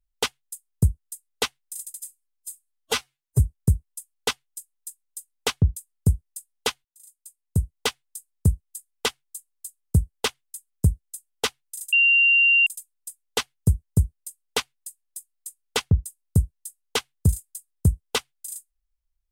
Hip-hop drum loop at 201bpm